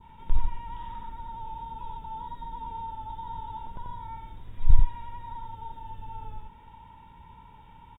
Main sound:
mosquito